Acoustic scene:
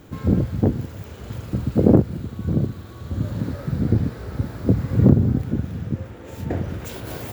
residential area